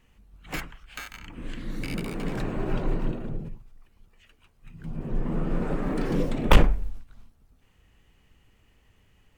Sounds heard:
door, truck, domestic sounds and home sounds, motor vehicle (road), vehicle